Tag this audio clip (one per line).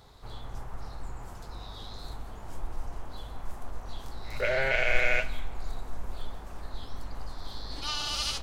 field
sheep